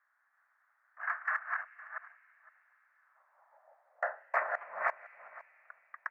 Open/close door
A recording of a person opening and closing a door. The blank space in between the opening and the closing can be taken out. This would be a great piece of audio to use in a movie or video.
close, close-door, closing, closing-door, Door, open, open-door, opening, opening-door, shut, shut-door, shutting, shutting-door, wood, wooden